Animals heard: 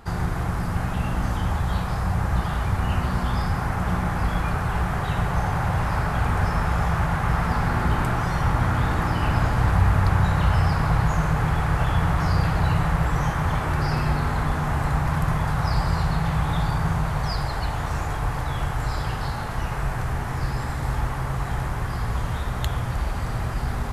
American Goldfinch, Gray Catbird, Ovenbird